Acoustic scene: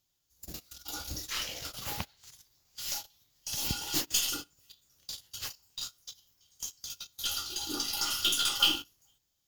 restroom